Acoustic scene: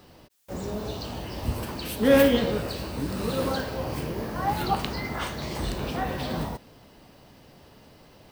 park